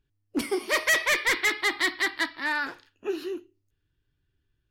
witchy laugh 5
A witchy laugh.
woman, female, witch, laugh, granny, witchy, girl, grandma